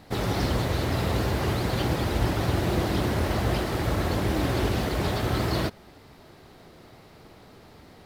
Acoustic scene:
residential area